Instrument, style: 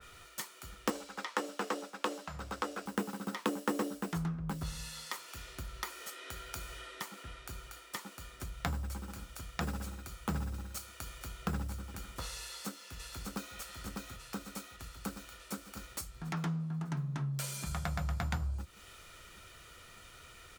drum kit, latin